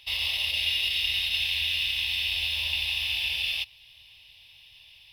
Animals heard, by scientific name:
Diceroprocta grossa